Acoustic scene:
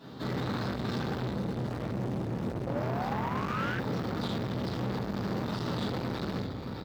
residential area